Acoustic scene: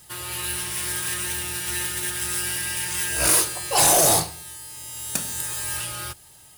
restroom